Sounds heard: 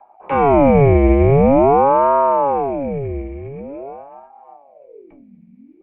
bowed string instrument, musical instrument, music